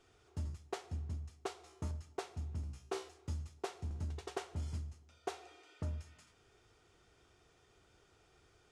wax on wax off
165 bpm
fl studio and addictive drums vsti
beat, drum, bass, quantized, drums, jungle, breakbeat, drum-loop, groovy